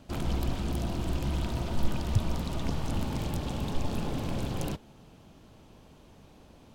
Lake Boga Evening
Recorded at Lake Boga in Victoria, Australia. There was a light shower.
Recorded using my Zoom H4 with a Rycote wind sock.
Australia, Boga, Lake-Boga, Murray, Murray-river, ambience, atmos, atmosphere, australian, birds, car, cars, distant-cars, evening, field-recording, industrial, lake, nature, night, pelican, pelicans, rain, river, rumble, wetlands